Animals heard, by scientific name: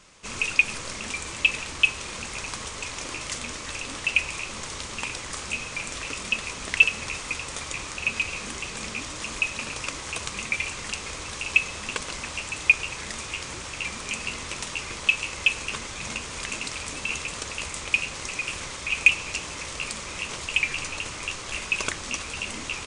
Leptodactylus latrans, Sphaenorhynchus surdus